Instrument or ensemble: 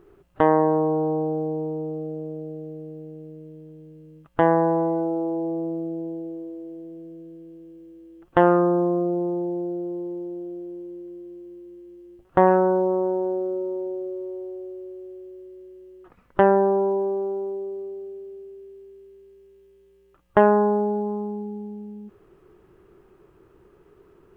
electric guitar